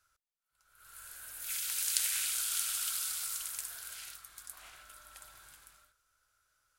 water sea spray E04
A hose spray nozzle spraying while passing the mic. Can be used as sweetener for sea spray hitting the deck of a ship.
hose, nozzle, sea-spray, ship, spray, water